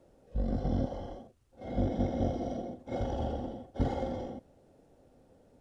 A dying dragon or monster
dragon, or, dying, creature, monster